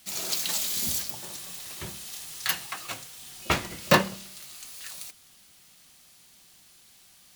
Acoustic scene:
kitchen